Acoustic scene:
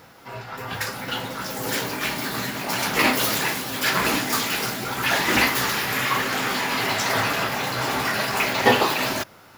restroom